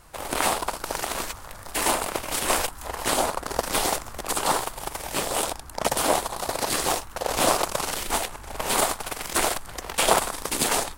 Snow steps Tallinn 21.01 near sea
Recorded Tascam DR44WL at winter morning near baltic sea
walk, footstep, walking, Winter, foot, step, shoe